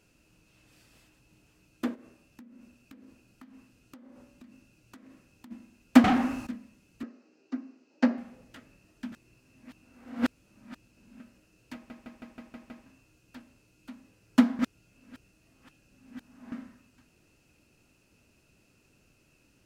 Trash Can Tap
Me gently tapping on a trash can with a wooden spoon.
can, MTC500-M002-s13, tap, trash